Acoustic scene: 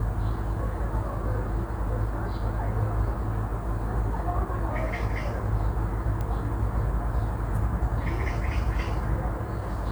park